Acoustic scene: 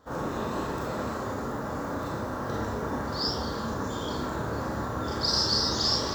park